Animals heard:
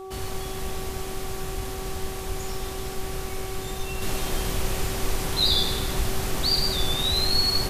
Black-capped Chickadee, Blue-headed Vireo, Eastern Wood pewee, Hermit Thrush